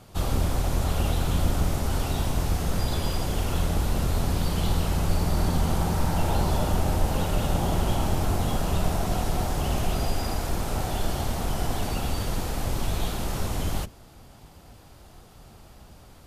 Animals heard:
Black-throated Green Warbler, Red-eyed Vireo